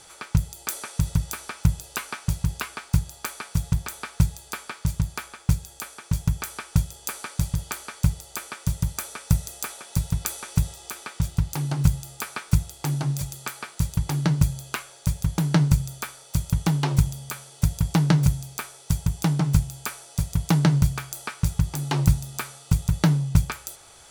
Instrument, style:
drum kit, afrobeat